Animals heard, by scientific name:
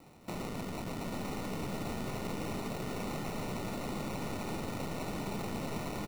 Isophya clara